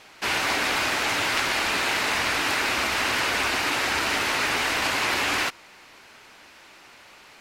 Ambience, Rain, Moderate, C
Raw audio of a moderate rain storm. This was recorded in Callahan, Florida.
An example of how you might credit is by putting this in the description/credits:
Storm, Raining, Normal, Water, Droplet, Ambience, Rain, Regular, Ambiance, Moderate, Shower